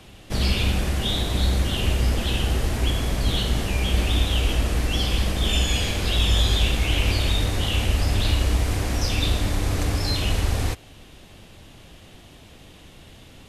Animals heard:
Red-eyed Vireo, Scarlet Tanager